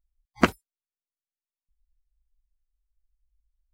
player jump
Jumping on stone sound effect recorded with a Zoom Recorder